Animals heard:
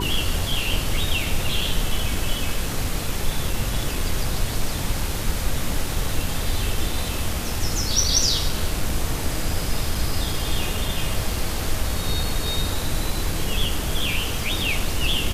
Chestnut-sided Warbler, Pine Warbler, Scarlet Tanager, Veery, White-throated Sparrow